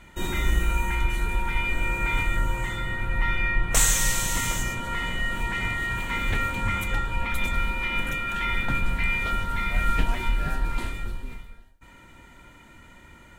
Train arriving at the station platform. Claremont, CA. January. 2019